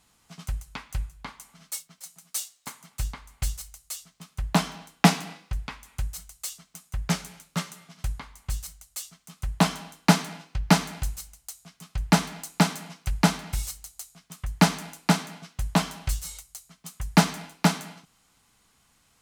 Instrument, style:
drum kit, funk